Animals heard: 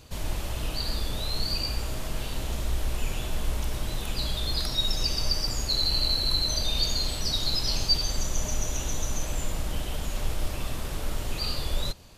Eastern Wood pewee, Red-eyed Vireo, Winter Wren